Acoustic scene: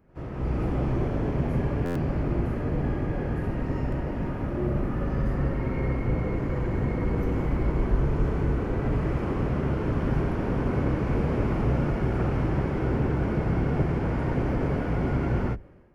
subway station